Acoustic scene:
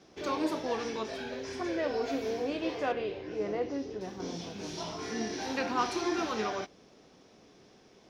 restaurant